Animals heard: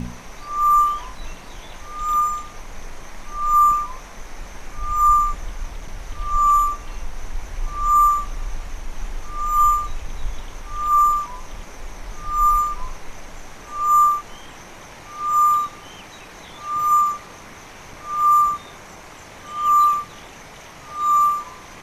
Tropical Boubou